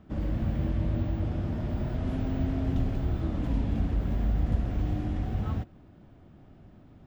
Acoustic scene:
bus